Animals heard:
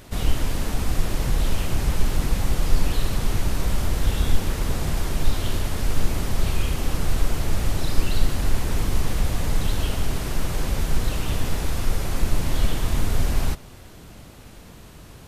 Red-eyed Vireo